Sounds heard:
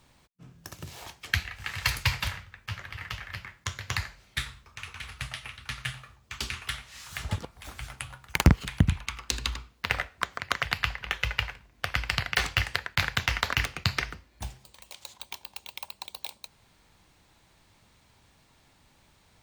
keyboard typing